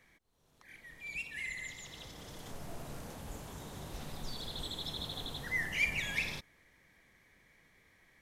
Evening birdsong recorded near Blackford Pond in Edinburgh.